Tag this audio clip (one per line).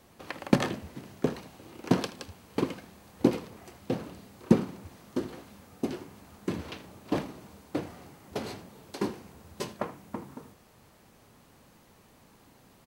stair
steps
wooden